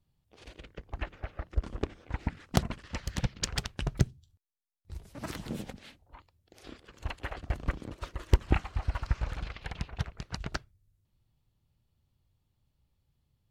phone book fast filpping
Flipping through a phone book.
Recorded with H5 Zoom with NTG-3 mic.
flipping, pages, phone